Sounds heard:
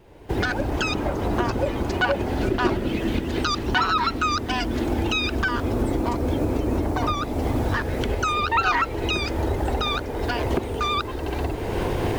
fowl, livestock and farm animals and working animals, animal